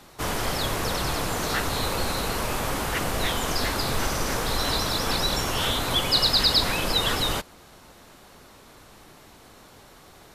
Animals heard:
Fox Sparrow, Green-tailed Towhee, MacGillivray's Warbler, Steller's Jay